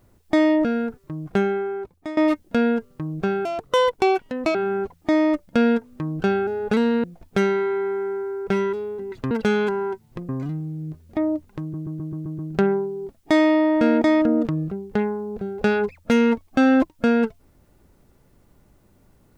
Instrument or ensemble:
acoustic guitar